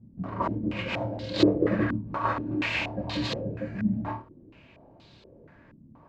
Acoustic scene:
kitchen